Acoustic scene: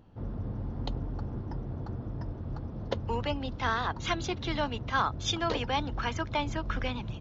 car